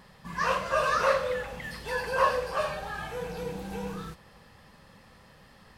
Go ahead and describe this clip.
JJMFX Ayutthaya dogs barking with voices and bikes
Ayutthaya, Barking, Dogs, Hectic, Thailand